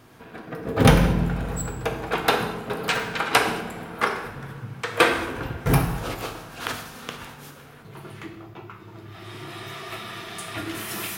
A sonic illustration of after long workday coming home people recorded with a Samsung S6 Edge+ and edited with Audacity
street, shower, door, letterbox